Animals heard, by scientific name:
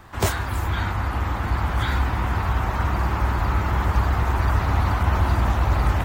Gryllus pennsylvanicus